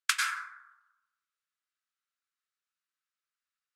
Paper Shredder Door Slam Slight Ring 1
Close, Metal